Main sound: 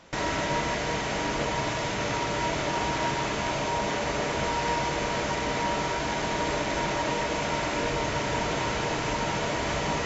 fan